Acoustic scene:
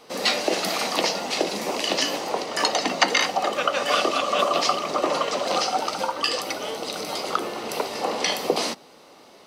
restaurant